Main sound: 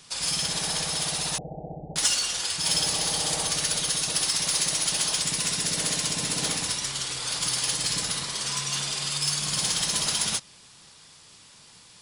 jackhammer